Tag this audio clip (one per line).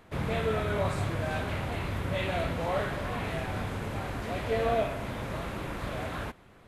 backyard-party
bean-bags
field-recording
barbecue
college